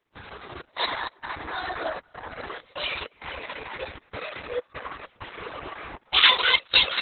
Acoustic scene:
crowded indoor